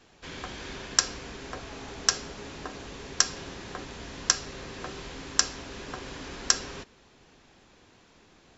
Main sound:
valve